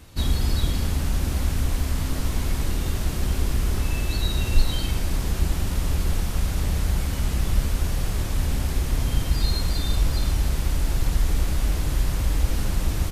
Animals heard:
Hermit Thrush